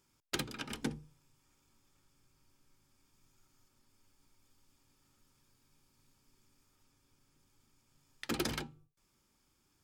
Sound of a cassette deck, playing an audio cassette.
Recorded with the Fostex FR2-LE and the Rode NTG-3.